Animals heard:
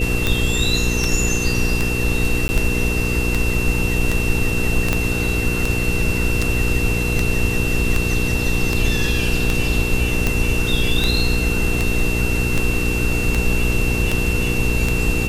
Blue Jay, Brown Creeper, Eastern Wood pewee, Ovenbird, Red-breasted Nuthatch, Unknown